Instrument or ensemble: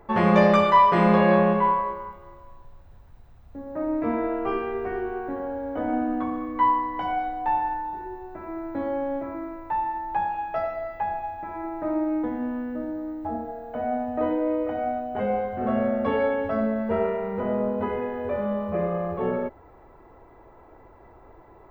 solo piano